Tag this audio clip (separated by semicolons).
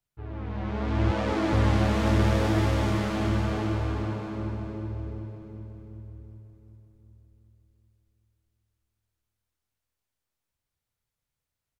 80s; effect; pulse; sci-fi; synth